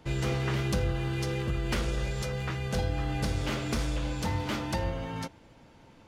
True Identity (1)
Compostion, piano, stereo, tube